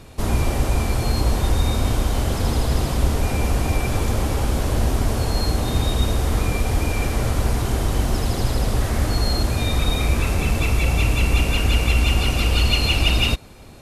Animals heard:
Black-capped Chickadee, Tufted Titmouse